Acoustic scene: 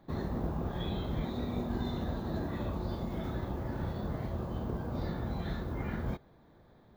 residential area